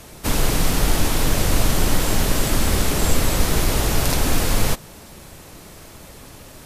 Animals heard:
Golden-crowned Kinglet